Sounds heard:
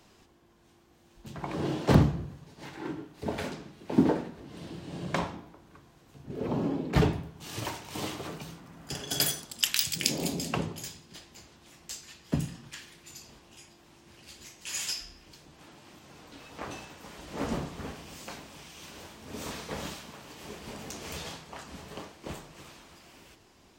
keychain, wardrobe drawer open close